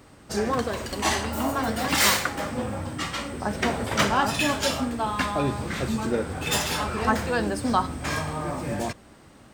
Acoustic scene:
restaurant